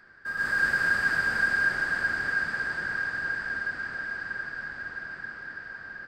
SteamPipe 3 GhostBlow C5
This sample is part of the "SteamPipe Multisample 3 GhostBlow" sample
pack. It is a multisample to import into your favourite samples. A pad
sound resembling the Ghost blow preset in the General Midi instruments
from several manufacturers. In the sample pack there are 16 samples
evenly spread across 5 octaves (C1 till C6). The note in the sample
name (C, E or G#) does not indicate the pitch of the sound but the key
on my keyboard. The sound was created with the SteamPipe V3 ensemble
from the user library of Reaktor. After that normalising and fades were applied within Cubase SX & Wavelab.
ambient, atmosphere, blow, industrial, multisample, pad, reaktor